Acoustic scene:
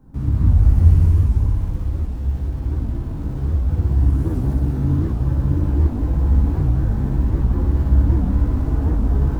car